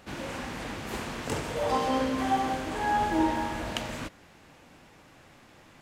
Train Station ambience
Just let record an ambience in the train station at Valence TGV. Multiples and typicals sounds from a train station. Like French announcements. more quiet ambience than the previous recording
announcement, crowd, field-recording, France, noise, platform, rail, railway, station, train, train-station